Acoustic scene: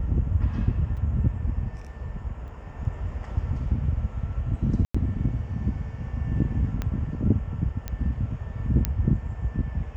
residential area